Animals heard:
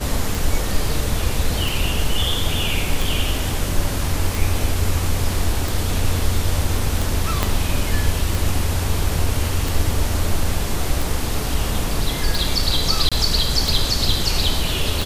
American Crow, Ovenbird, Scarlet Tanager, Wood Thrush, Yellow-bellied Sapsucker